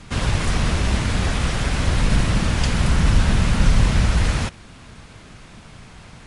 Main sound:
rain